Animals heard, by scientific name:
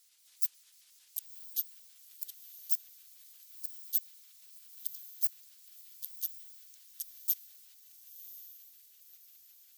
Phaneroptera falcata